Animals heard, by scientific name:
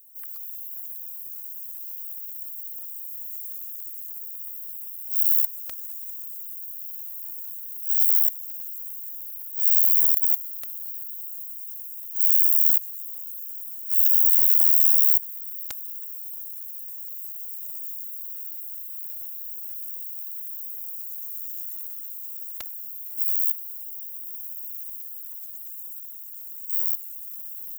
Vichetia oblongicollis